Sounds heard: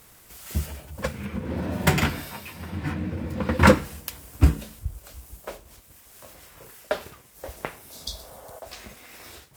footsteps, wardrobe drawer open close